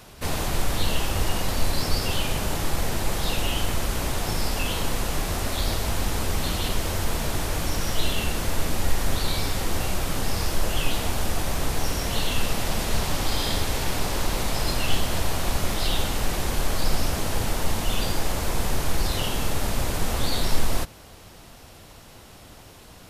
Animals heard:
Hermit Thrush, Red-eyed Vireo